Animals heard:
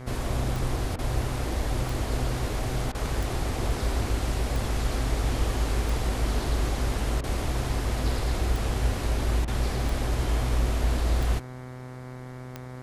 American Goldfinch